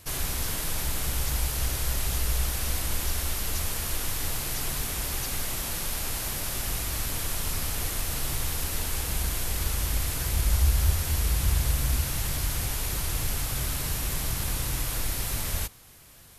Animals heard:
House Finch